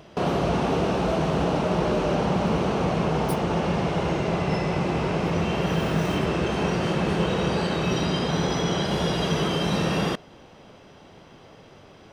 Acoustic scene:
subway station